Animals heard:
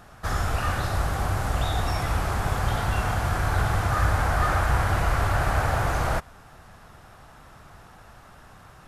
American Crow, Gray Catbird